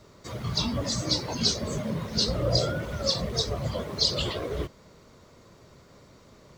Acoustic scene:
park